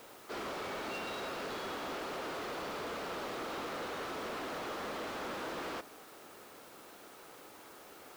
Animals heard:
Hermit Thrush